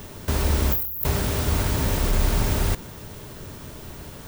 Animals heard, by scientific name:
Poecilimon sanctipauli